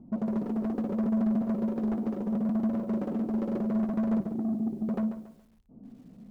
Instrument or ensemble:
snare drum